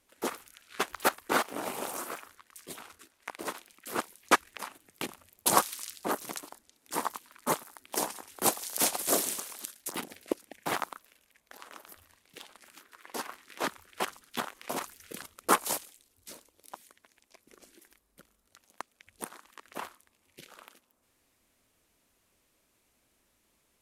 Footsteps - Exterior - various steps, stumble, stops, dirty, stony path
I had a walk outside during the day, I tried to denoise the mainstreet that is a couple of hundred meters away as goog as possible.
Recorded with Behringer B-2 Pro.